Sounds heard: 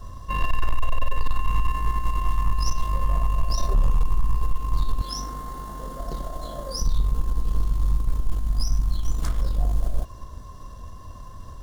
bird vocalization and bird call and bird song, telephone, bird, wild animals, animal, alarm